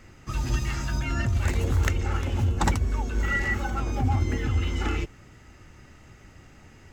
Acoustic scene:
car